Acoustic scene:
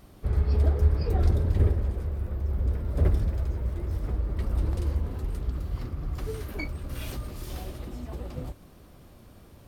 bus